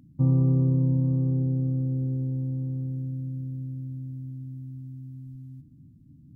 C Major. E (6th) string 8th fret, A (5th) string 7th fret, D (4th) string 5th fret. If any of these samples have any errors or faults, please tell me.
bar-chords, chords, guitar, nylon-guitar